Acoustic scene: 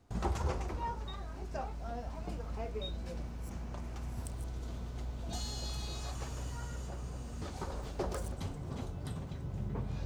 bus